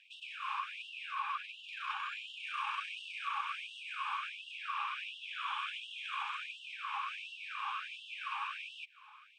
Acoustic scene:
street